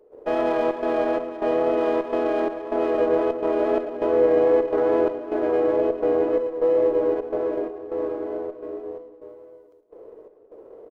A warm bell tone generated in CoolEdit with reverb and slight delay added. Fade-out.
pad, soundscape, mellow, layered, spacey, background, processed, ambience, bell, effect, light, bell-tone, airy, fade-out, fade, cinematic, atmospheric, synth